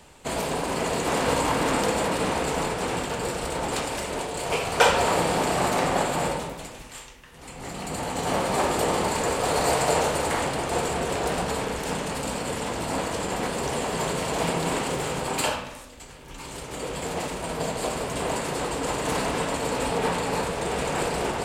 metal shop hoist chains thick rattle pull on track slow softer
chains, hoist, metal, pull, rattle, shop, thick, track